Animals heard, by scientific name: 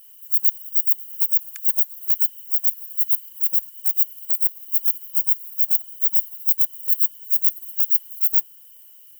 Platycleis intermedia